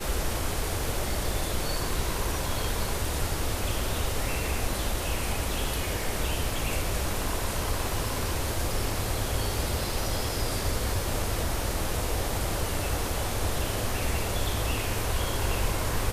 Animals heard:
Black-headed Grosbeak, Hermit Warbler, Orange-crowned Warbler